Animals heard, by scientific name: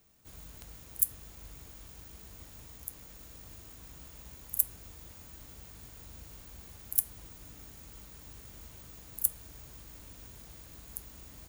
Parasteropleurus perezii